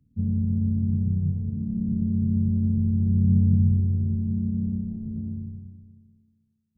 something of a electro chord hit